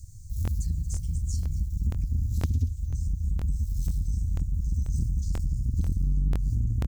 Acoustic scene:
car